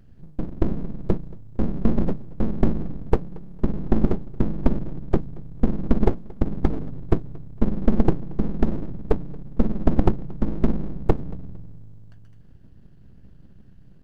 short rhytm and drum bits. Good to have in your toolbox.
music, lumps, bits, fragments, toolbox